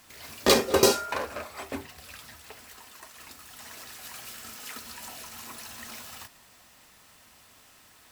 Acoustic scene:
kitchen